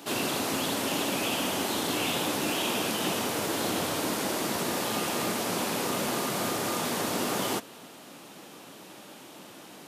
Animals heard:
Ovenbird, Scarlet Tanager